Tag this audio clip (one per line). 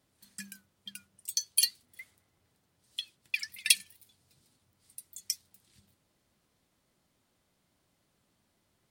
bottle
liquor
slosh
sloshing